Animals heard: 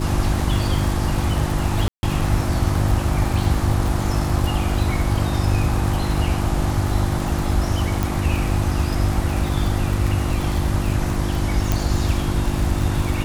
Gray Catbird